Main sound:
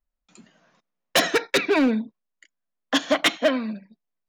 throat clearing